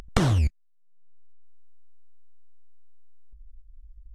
8-bit damage sound
A video game sound effect made with Famitracker that could be used when something takes damage
hit, old, retro, hurt, game